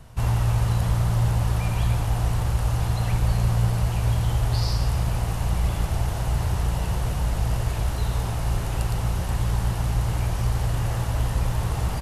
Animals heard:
American Woodcock, Gray Catbird